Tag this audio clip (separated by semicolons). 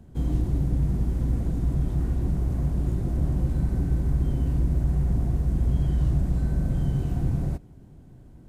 digital; electet; field-recording; microphone; tadpoles; test